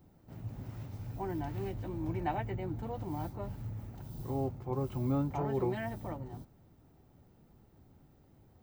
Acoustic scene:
car